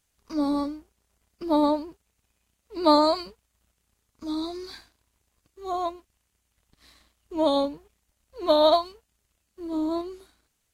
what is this
crying "mom"
mom, female, hurt, acting, upset, tears, worried, whisper, voice, emotional, scared, sad, crying